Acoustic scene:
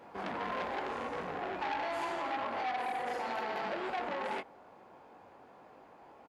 crowded indoor